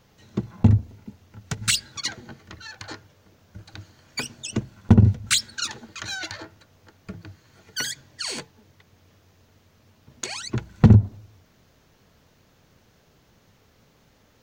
Kitchen cabinet door squeak and slam